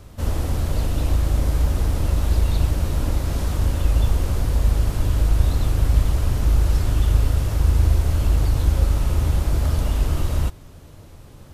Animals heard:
Black-throated Green Warbler, Red-eyed Vireo